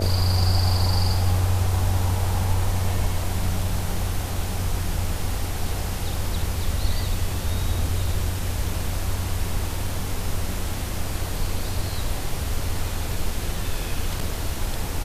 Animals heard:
Blue Jay, Eastern Wood pewee, Ovenbird, Pine Warbler